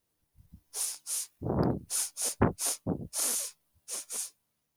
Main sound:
sniff